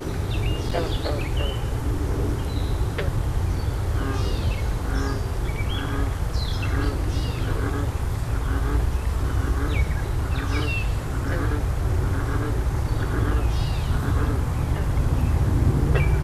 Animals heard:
Gray Catbird